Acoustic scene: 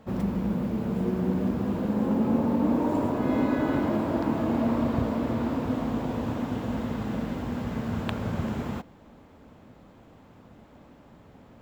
residential area